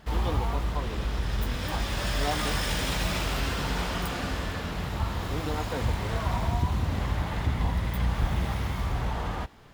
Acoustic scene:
street